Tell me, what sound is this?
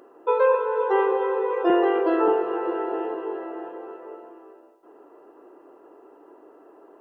2 Dramatic Piano Piano Piano
A pretty good, short, piano line I made up one day. Sounds quite dramatic. Reverberated. It sounds solemn and lonely.
chill, chillout, dramatic, mellow, new-age, piano